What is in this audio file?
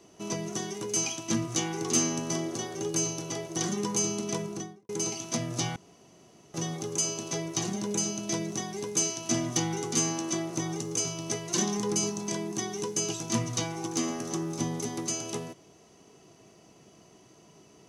OPEN UP Pt1 Guitar
A collection of samples/loops intended for personal and commercial music production. For use
All compositions where written and performed by
Chris S. Bacon on Home Sick Recordings. Take things, shake things, make things.
percussion, harmony, loop, whistle, voice, Indie-folk, original-music, drums, samples, piano, loops, guitar, indie, bass, looping, vocal-loops, beat, rock, synth, acapella, melody, Folk, drum-beat, sounds, free, acoustic-guitar